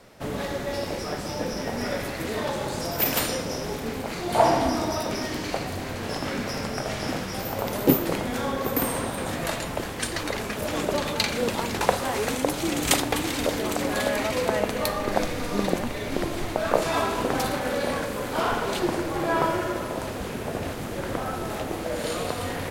city walla bicycles shouting netherlands 001
Zoom H4n X/Y recording of city ambience in the Netherlands
people, holland, soundscape, field-recording, street, general-noise, bicycles, ambience, ambient, dutch, cars, netherlands, walla, city, town, shouting, traffic